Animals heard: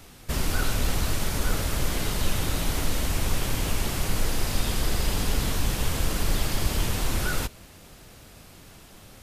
American Crow, Pine Warbler